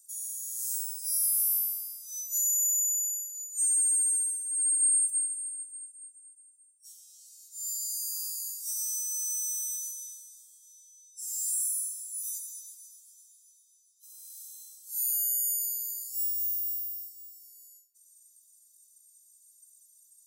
ambienta-soundtrack heishere-nooil
a digital scape from the "Ambienta" soundtrack, chapter 3
ambience, ambient, annoying, atmosphere, cinematic, contemporary, digital, disturbance, effect, experiment, extreme, feedback, film, fx, heavy, movie, scoring, scream, sound-effect, soundesign, suffer, sweep, synth, synthesizer, theatre